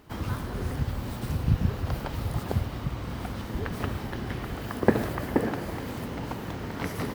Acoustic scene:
residential area